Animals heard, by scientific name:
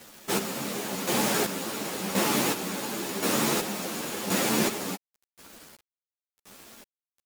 Chorthippus biguttulus